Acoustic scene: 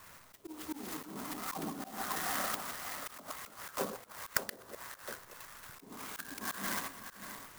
elevator